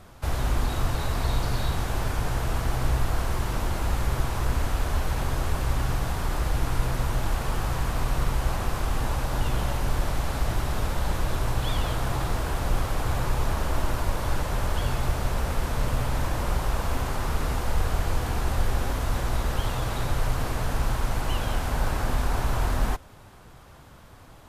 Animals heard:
Ovenbird, Yellow-bellied Sapsucker